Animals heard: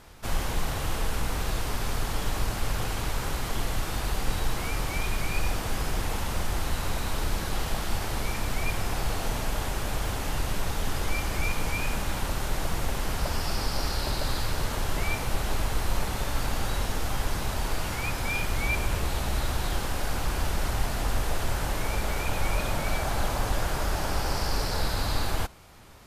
Pine Warbler, Tufted Titmouse, Winter Wren